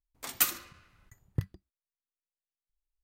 The offering part of mass